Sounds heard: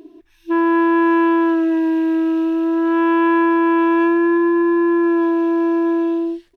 wind instrument and woodwind instrument, musical instrument, music